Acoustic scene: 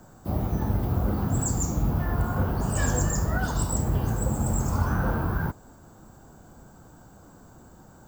residential area